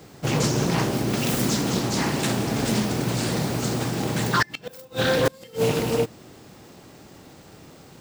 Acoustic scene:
crowded indoor